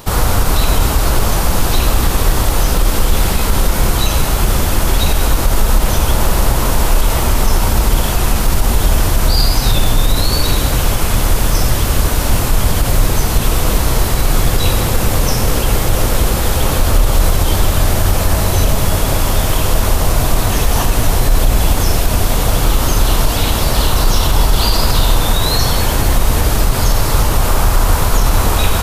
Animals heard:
American Robin, Eastern Wood pewee, Ovenbird